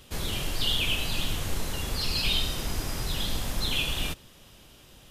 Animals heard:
Dark-eyed Junco, Red-eyed Vireo